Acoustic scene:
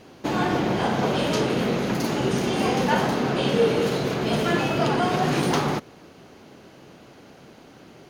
subway station